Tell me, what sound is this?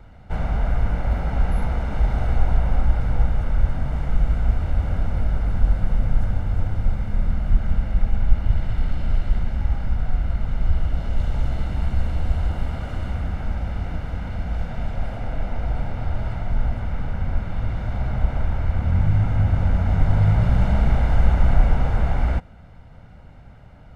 Cannock Soundscape.
Recorded on 12/05/2020 at 1pm.
ambiance, ambience, ambient, cannock, cannocksoundscape